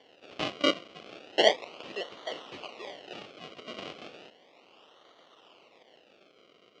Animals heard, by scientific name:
Boana bischoffi, Sphaenorhynchus surdus